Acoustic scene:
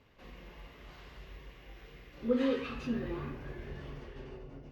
elevator